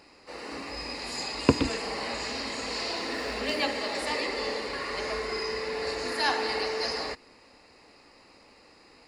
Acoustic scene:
subway station